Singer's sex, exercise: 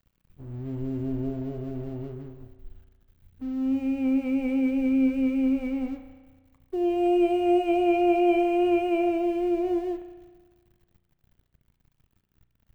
male, long tones